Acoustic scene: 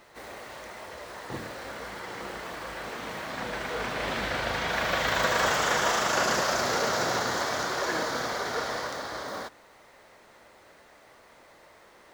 residential area